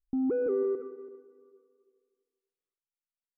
Synthesized notification sound.
button, game, hud, interface, item, message, notification, phone, pick-up, videogame